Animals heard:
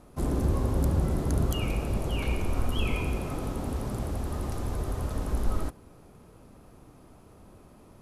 American Robin, Canada Goose